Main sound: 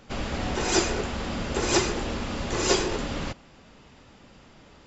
slide rail